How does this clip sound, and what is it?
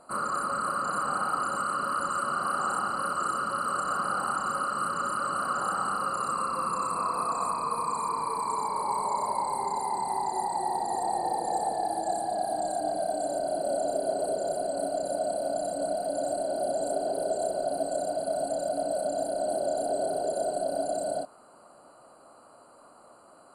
Strange sounds of bugs.